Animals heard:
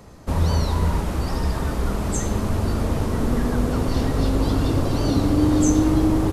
Great Kiskadee